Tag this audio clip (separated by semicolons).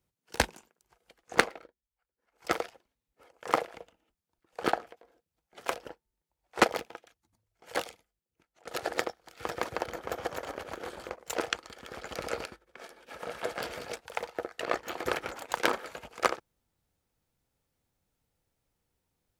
rummage; clatter